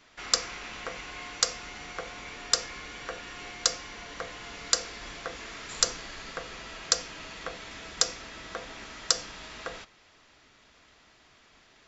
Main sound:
valve